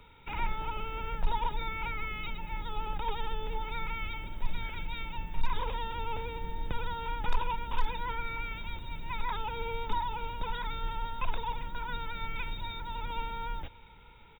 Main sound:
mosquito